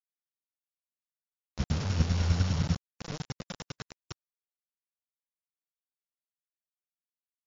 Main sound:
snoring